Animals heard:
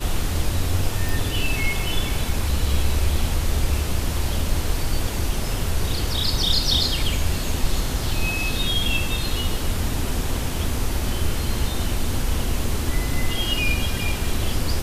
Black-and-white Warbler, Hermit Thrush, Mourning Warbler